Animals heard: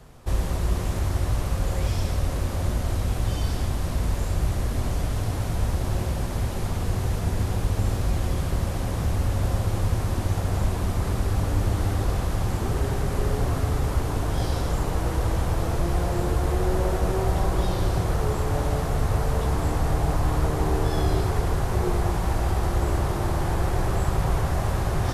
Gray Catbird